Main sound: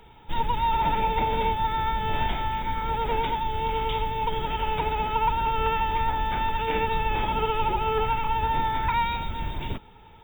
mosquito